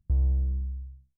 Straight C Saw from the all analog Akai Timbre Wolf Synthesizer